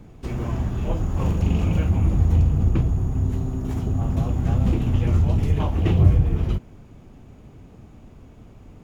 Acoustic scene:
bus